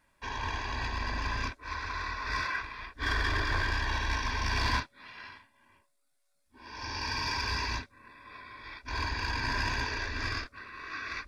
Zombie groans
Recorded my voice with ATR2100 Microphone, lowered pitch and applied slight chorus effect in FL Studio.
growl, solo, moaning, moan, beast, single, snarl, angry, undead, dead-season, monster, male, zombie